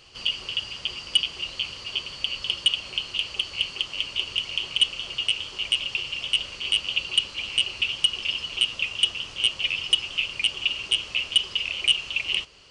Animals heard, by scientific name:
Boana faber, Elachistocleis bicolor, Sphaenorhynchus surdus